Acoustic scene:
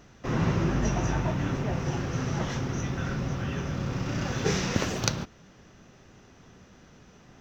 bus